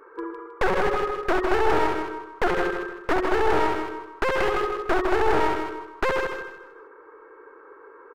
Planet Head
Makes me think if a planet was a human it's head would make that sound.
Dark, Ice, Space